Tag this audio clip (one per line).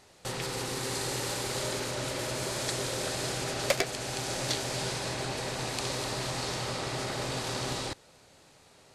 store
interior
slurpy
machine
field-recording